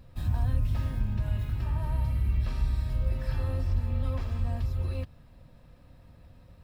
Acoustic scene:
car